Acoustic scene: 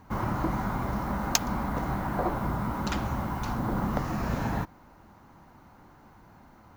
residential area